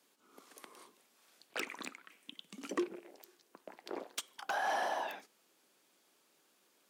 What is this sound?
Drinking a beer recorded on DAT (Tascam DAP-1) with a Sennheiser ME66 by G de Courtivron.